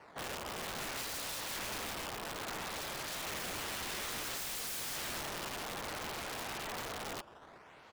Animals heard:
Blue-headed Vireo, Common Yellowthroat, Ovenbird